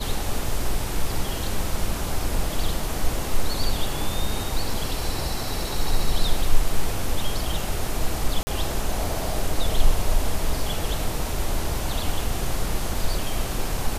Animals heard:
Eastern Wood pewee, Pine Warbler, Red-eyed Vireo